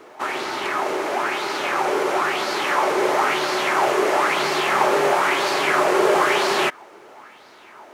FX - cisterna abastecimiento
tank, water